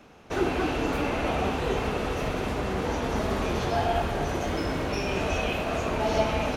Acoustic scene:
subway station